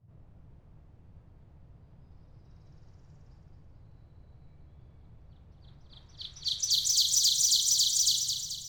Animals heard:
Northern Parula, Ovenbird, Winter Wren